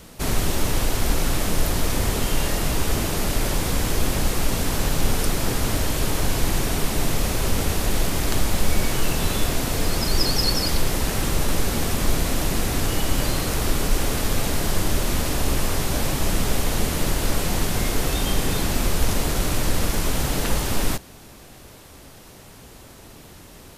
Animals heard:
Hermit Thrush, Yellow-rumped Warbler